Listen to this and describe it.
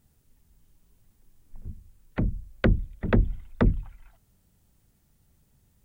boat noises paddling in lake lbj 08232013 1
Noises recorded while paddling in lake LBJ with an underwater contact mic
aquatic, contact-mic, dripping, gurgling, rowing, shuffling, underwater